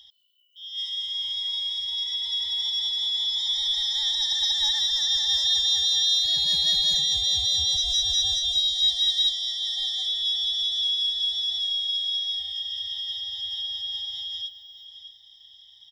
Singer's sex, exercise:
male, scales